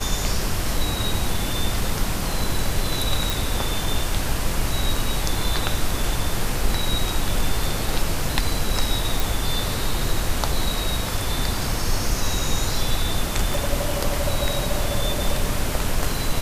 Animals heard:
Black-capped Chickadee, Northern Parula, Pileated Woodpecker, Winter Wren